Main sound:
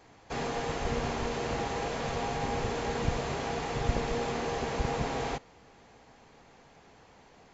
fan